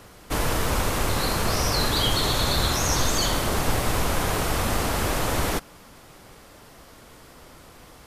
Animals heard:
Fox Sparrow